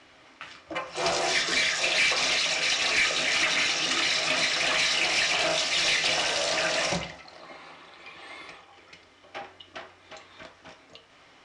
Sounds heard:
footsteps, running water